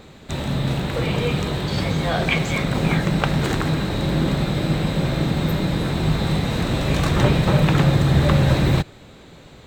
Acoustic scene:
subway station